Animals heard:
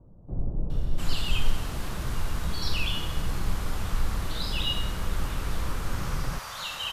Black-and-white Warbler, Hermit Thrush, Northern Parula, Red-eyed Vireo